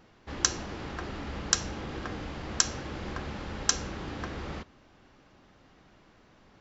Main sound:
valve